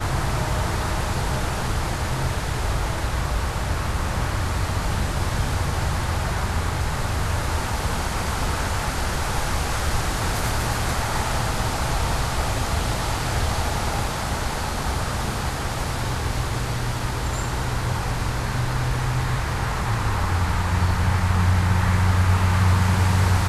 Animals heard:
unidentified bird